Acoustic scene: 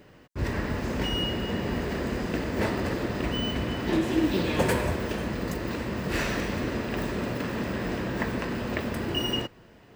subway station